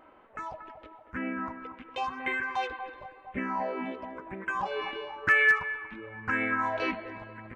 This is short, quiuck fank minor composition. Key in Am.
Made record through "presonus inspire 1394".
chord, chords, clean, delay, electric, fank, guitar, Minor, music, phase, power-chord, Quick, reverb, reverberation, solo, song, string